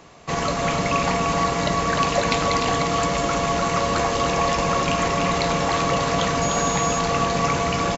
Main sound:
pump